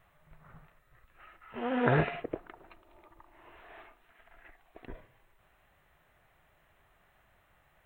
Squeezing slimey, pitched down, quiet studio recording.